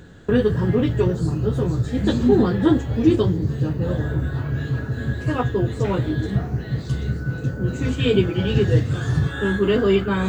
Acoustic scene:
cafe